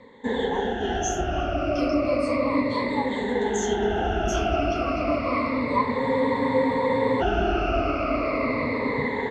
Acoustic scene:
subway